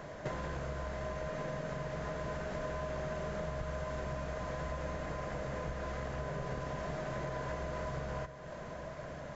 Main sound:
fan